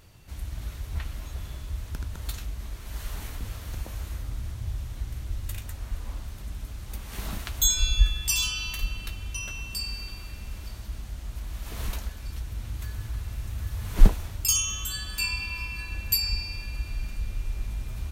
wind chimes 04.10.2018 17.21
This sound was record on my country house.
wind, chimes, field-recording